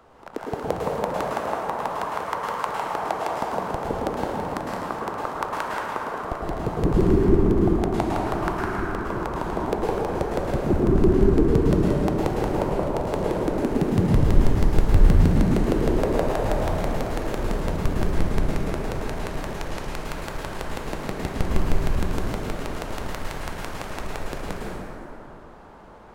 synthetic, cricket-like sounds/atmo made with my reaktor-ensemble "RmCricket"
noise, cricket, atmosphere, synthetic, clicks, glitch